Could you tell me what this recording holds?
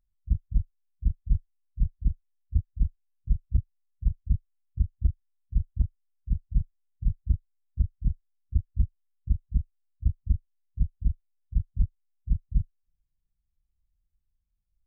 heartbeat-80bpm-limited
A synthesised heartbeat created using MATLAB. Limited using Ableton Live's in-built limiter with 7 dB of gain.
heart-beat, heart, heartbeat, body, human, synthesised